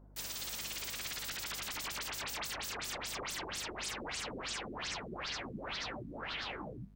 Made with a synthesizer by filtering some white noise and controlling it with an LFO, enjoy!
effects, filter, lfo, synth, transition, white-noise